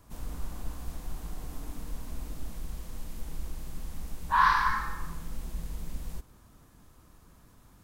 Fox barking in the distance (perhaps 100m away), around 1 AM in the Surrey Hills (UK).